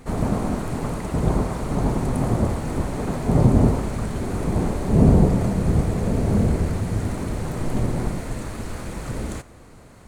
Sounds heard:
thunder, rain, water, thunderstorm